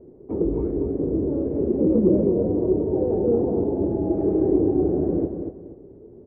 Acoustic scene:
subway